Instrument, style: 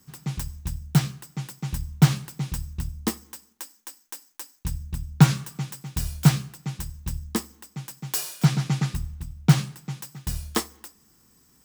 drum kit, funk